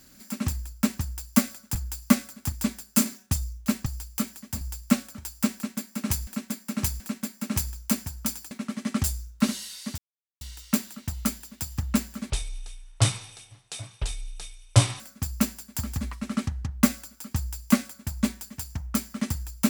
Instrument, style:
drum kit, dance